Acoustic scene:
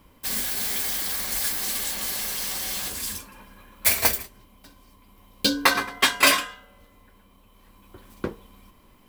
kitchen